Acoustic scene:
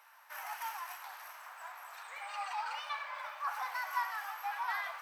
park